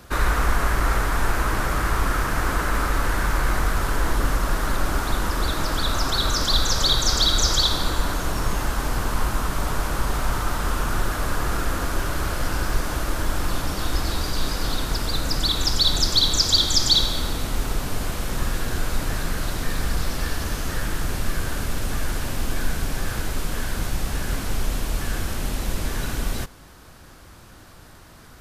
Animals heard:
American Crow, Brown Creeper, Ovenbird